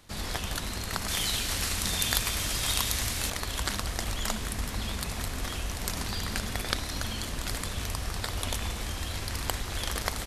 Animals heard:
Black-capped Chickadee, Eastern Wood-Pewee, Red-eyed Vireo